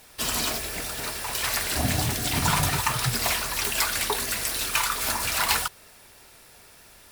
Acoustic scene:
kitchen